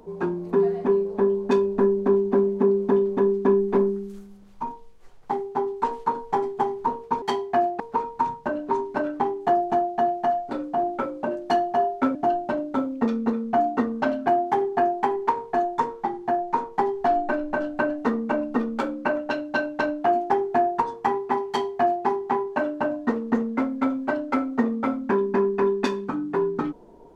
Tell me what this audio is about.
Javanese Angklung Music – Indonesia
Local Javanese musicians play folk music featuring angklung and voice. Recorded, in a village outside Borobudur, Java, Indonesia.
angklung, Asia, Bahasa, bamboo, Borobudur, Buddha, culture, field-recording, folk, folk-music, Hindu, Indonesia, Java, Javanese, local, music, percussion, singing, song, traditional, village, vocal, voice, xylophone, Yogjakarta